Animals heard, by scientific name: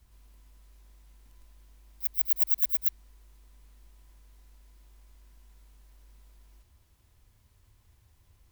Phaneroptera falcata